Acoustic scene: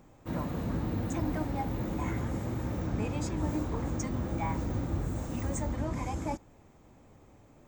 subway